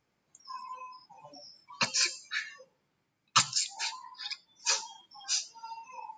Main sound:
sneeze